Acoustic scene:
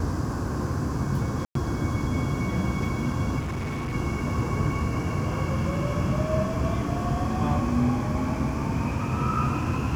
subway